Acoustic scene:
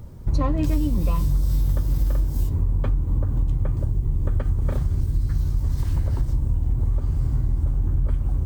car